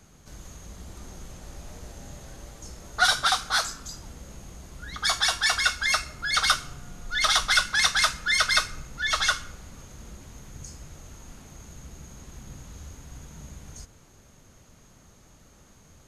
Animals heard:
Gray-headed Chachalaca, Rufous-capped Warbler